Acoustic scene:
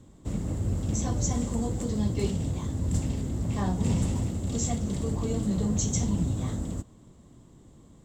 bus